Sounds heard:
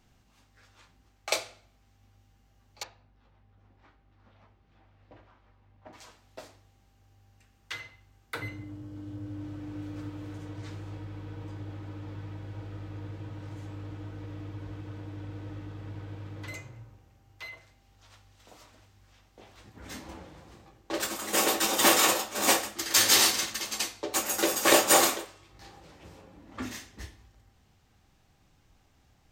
cutlery dishes, footsteps, light switch, microwave, wardrobe drawer open close